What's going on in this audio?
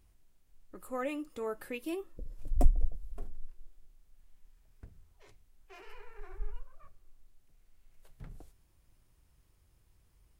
door open close
slightly squeaky door being opened and closed
click, close, closing, clunk, creak, door, doors, handle, open, opening, shut, slam, soft, squeaky, wood, wooden